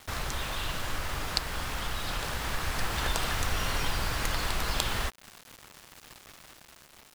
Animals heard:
Red-eyed Vireo